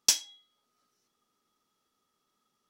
Sword Clash (48)
This sound was recorded with an iPod touch (5th gen)
The sound you hear is actually just a couple of large kitchen spatulas clashing together
steel, metallic, clashing, slashing, stainless, clash, struck, iPod, metal-on-metal, ring, ting, swords, sword, metal, slash, impact, ping, hit, knife, clank, strike, clanging, ding, ringing, clang